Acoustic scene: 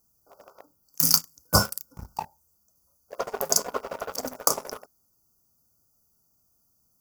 restroom